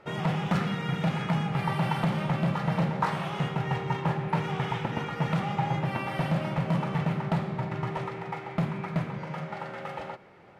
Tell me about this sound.
hindu musical ceremony in the temple
two man playing ritual song during the ceremony (Pūjā) with Shehnai, Tabla and Digital Tampura (raagini digital) in Ekambareswarar Temple, Kanchipuram
mantra, pray, prayers, chant, hindu, praying, ecstasy, religious, religion, temple, raagini, Tabla, folklor, prayer, Shehnai, india, crowd